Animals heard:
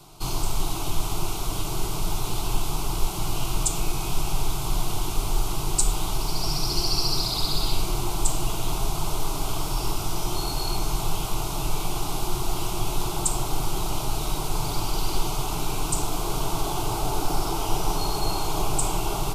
American Robin, Black-throated Blue Warbler, Black-throated Green Warbler, Eastern Chipmunk, Pine Warbler